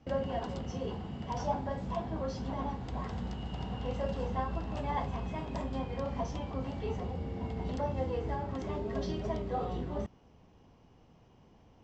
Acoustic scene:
subway